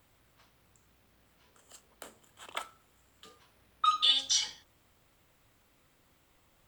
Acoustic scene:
elevator